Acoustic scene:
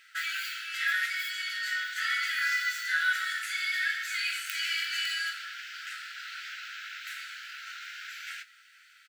cafe